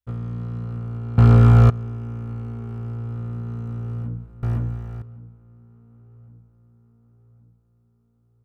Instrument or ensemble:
contrabass